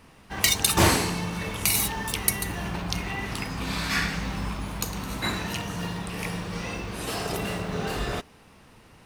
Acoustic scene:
restaurant